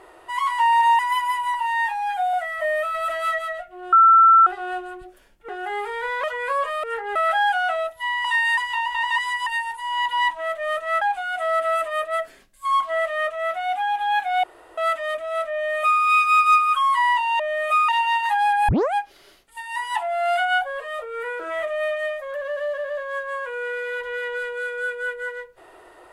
Instrumental recording of someone playing the flute